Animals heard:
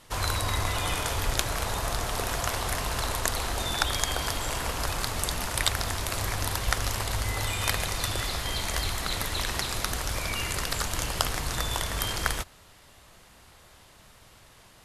Black-capped Chickadee, Northern Cardinal, Wood Thrush